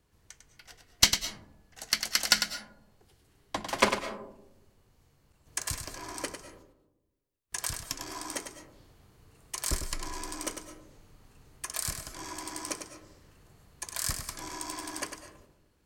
Telephone Dialing
This is a recording of an old black rotary telephone sounds. The sounds are first the handset being lifted, then the top switches being pressed, then the handset returned. This is then followed by the dial sounds starting with 1 then going all the way through to 0.
By editing using the sounds a complete telephone process can be created.
Recorded using ZOOM H2
british-telephone-dialing-sounds, old-style-telephone-sounds, rotary-telephone-sounds, telephone-SFX